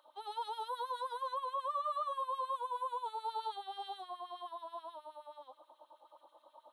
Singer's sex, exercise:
female, scales